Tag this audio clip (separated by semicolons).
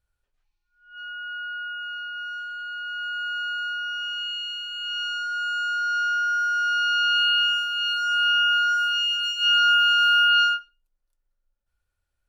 clarinet; F6; good-sounds; neumann-U87